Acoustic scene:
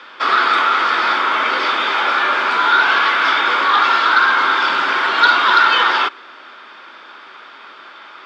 residential area